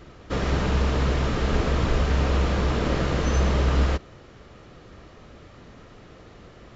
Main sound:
fan